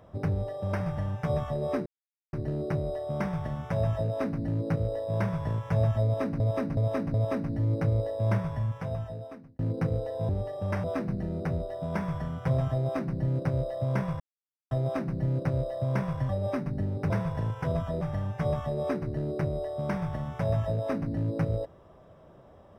8 bit game loop 006 simple mix 1 long 120 bpm
120, 8, 8-bit, 8bit, 8-bits, bass, beat, bit, bpm, drum, electronic, free, game, gameboy, gameloop, gamemusic, loops, mario, music, sega, synth